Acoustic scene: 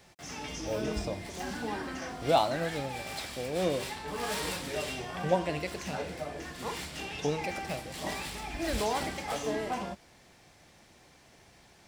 restaurant